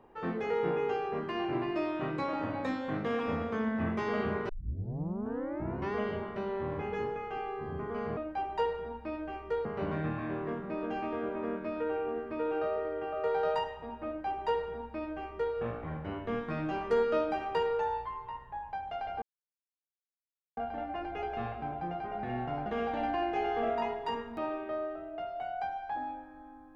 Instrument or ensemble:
solo piano